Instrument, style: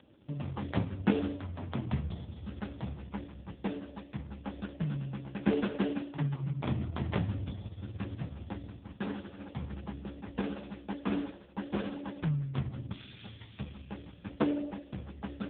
drum kit, latin